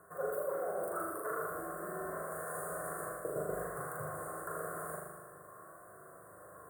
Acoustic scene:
cafe